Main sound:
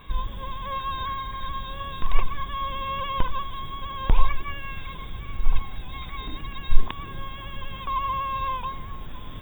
mosquito